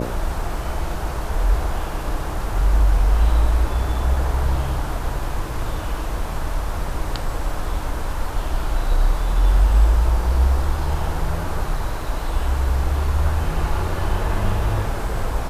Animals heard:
Cedar Waxwing, Red-breasted Nuthatch